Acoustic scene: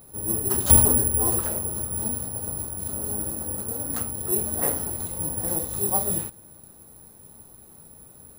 crowded indoor